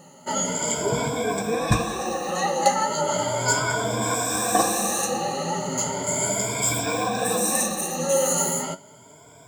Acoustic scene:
cafe